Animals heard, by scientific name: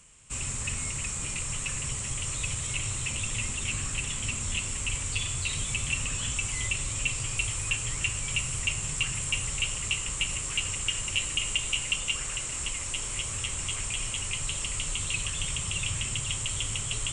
Sphaenorhynchus surdus